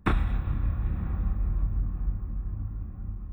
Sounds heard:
boom, explosion